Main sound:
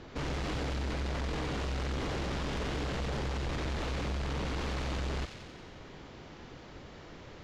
fan